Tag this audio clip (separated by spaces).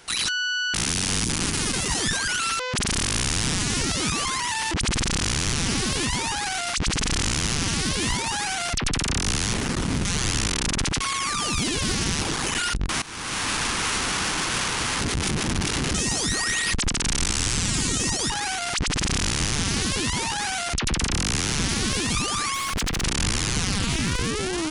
weird interesting bent fun synthesizer spacy circut